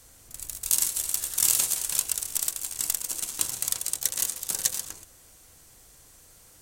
sand, sand pour on glass, glass